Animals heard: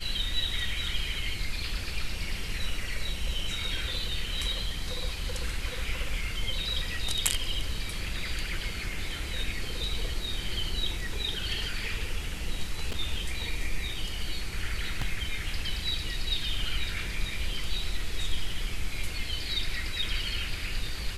Apapane, Omao